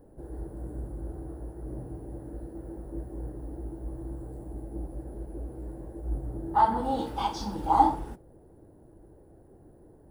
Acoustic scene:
elevator